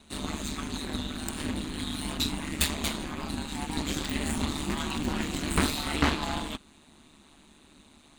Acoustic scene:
crowded indoor